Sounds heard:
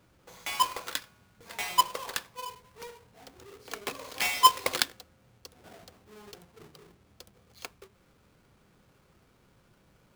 clock, mechanisms